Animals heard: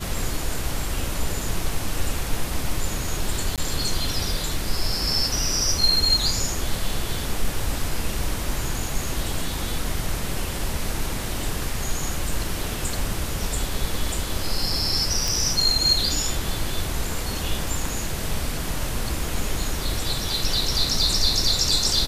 Black-capped Chickadee, Black-throated Green Warbler, Ovenbird, Yellow-rumped Warbler